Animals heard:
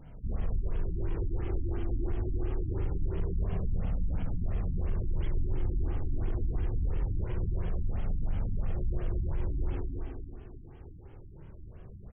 Hawaii Amakihi